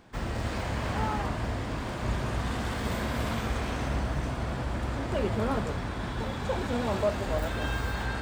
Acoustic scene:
street